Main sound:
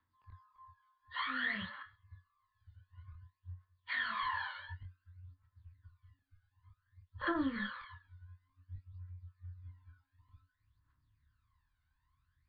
sigh